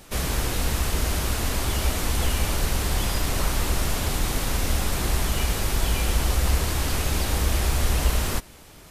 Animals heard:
American Robin